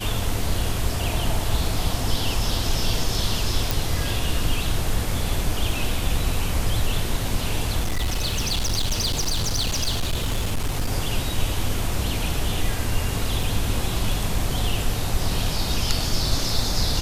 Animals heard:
Ovenbird, Red-eyed Vireo, Wood Thrush